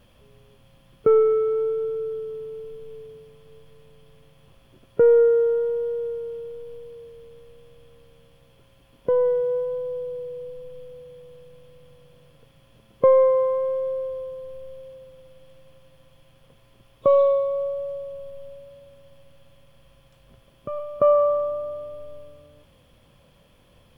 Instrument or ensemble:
electric guitar